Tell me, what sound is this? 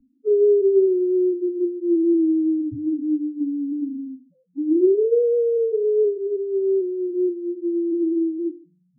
eerie sound that defies explanation